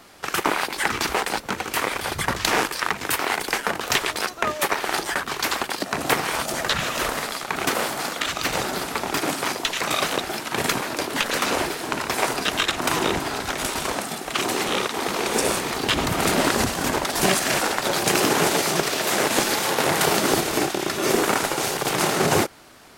ski fiskeben pulk
This recording is from a day we went out for crosscountry skiing at Gaustablikk, Rjukan, Norway. It was recorded with my camcorder and the built-in mic. You can also hear a pulk at the end of the recording. Weather: nice and sunny about -7 degrees C.
snow, winter